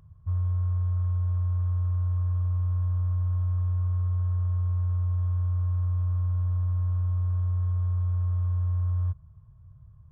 Contact recording of a Seagate 1.5TB FreeAgent external USB hard drive